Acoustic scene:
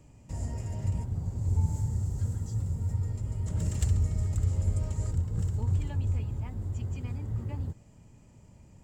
car